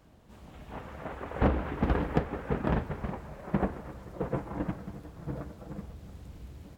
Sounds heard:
thunder, rain, water, thunderstorm